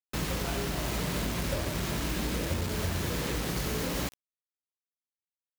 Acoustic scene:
cafe